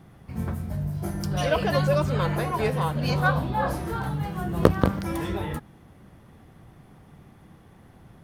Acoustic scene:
crowded indoor